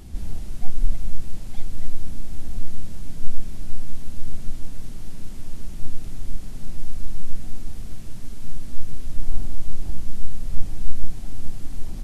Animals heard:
Hawaiian Petrel